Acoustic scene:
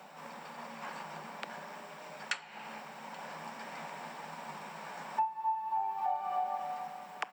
elevator